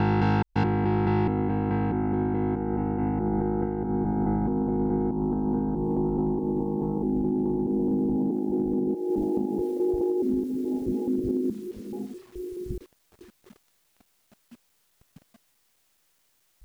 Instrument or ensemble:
harpsichord